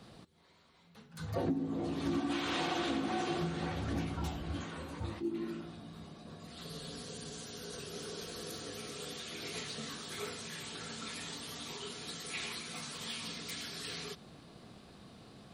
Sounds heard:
running water, toilet flushing